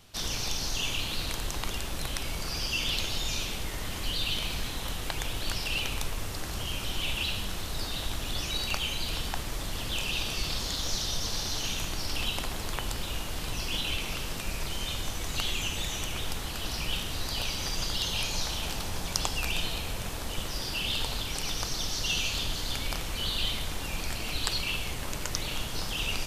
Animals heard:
Black-and-white Warbler, Black-throated Blue Warbler, Chestnut-sided Warbler, Ovenbird, Red-eyed Vireo